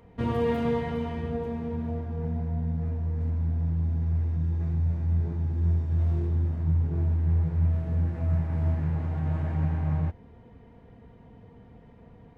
Dark Sad Mood Orchestra Synth Strings Drone Dramatic Thriller Cinematic Music Surround
Sound, Ambience, Pad, Cinematic, Horror, Surround, Drone